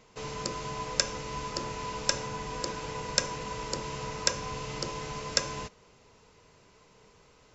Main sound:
valve